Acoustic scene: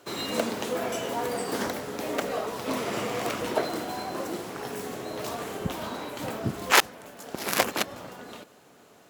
subway station